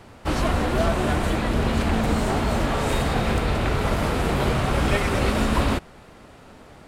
Recorded in the middle of Piccadilly Circus, London. Waves of heavy traffic passing, people passing, chattering in different languages
chatter, Piccadilly, chatting, chat, people, traffic